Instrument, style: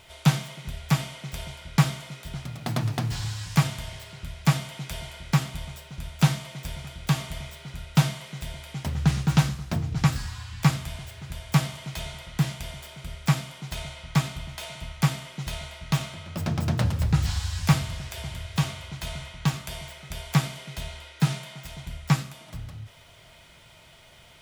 drum kit, rock